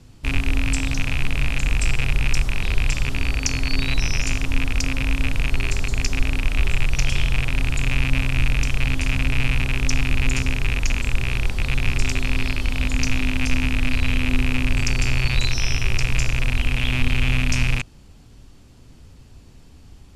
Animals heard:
Black-throated Green Warbler, Ovenbird, Red-eyed Vireo